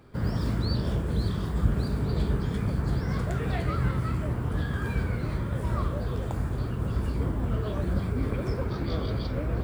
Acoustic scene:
park